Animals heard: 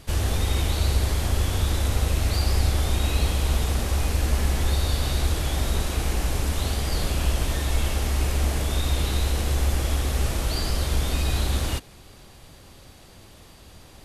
Eastern Wood-Pewee, unidentified bird